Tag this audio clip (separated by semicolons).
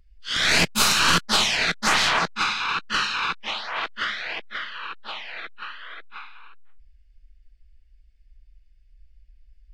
ableton; processed; sweep